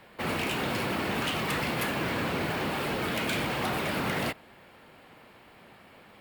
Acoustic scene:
restroom